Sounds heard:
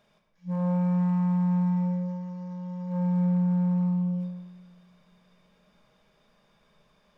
wind instrument and woodwind instrument, musical instrument, music